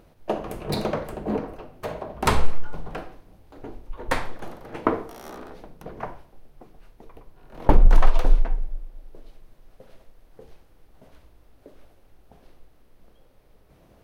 Door Steps 1
A person unlock, open a door and step inside
corridor, door, key, lock, steps